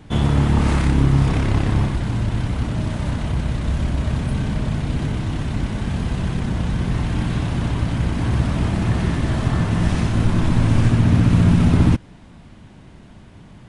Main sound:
motorcycle